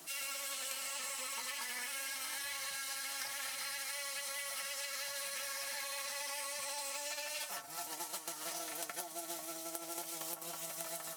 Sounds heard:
insect, wild animals, animal